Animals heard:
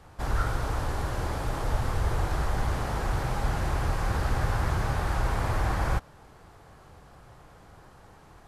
American Crow